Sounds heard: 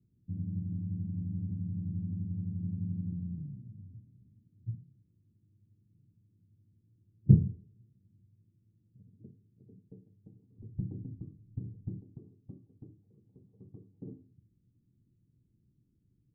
cutlery dishes, microwave, wardrobe drawer open close